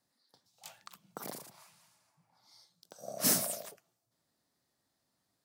Boston Terrier, snarls, snorts, breathing
Boston terrier, breathing sounds and snorts